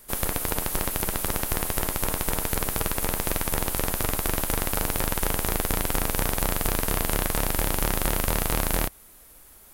VCS3 Sound 9
Sounds made with the legendary VCS3 synthesizer in the Lindblad Studio at Gothenborg Academy of Music and Drama, 2011.11.06.
Analog-Noise, Analog-Synth, Modular-Synth, Spring-Reverb, VCS3